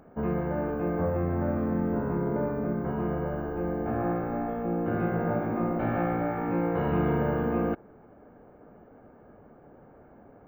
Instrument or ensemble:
solo piano